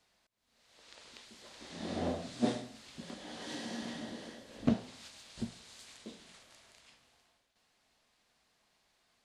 Getting up from the office chair
Chair, Furniture, Office